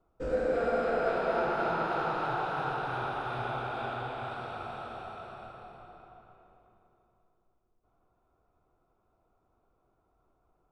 Manic laughter for all your horror needs!